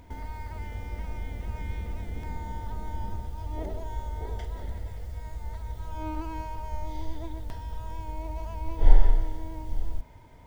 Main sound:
mosquito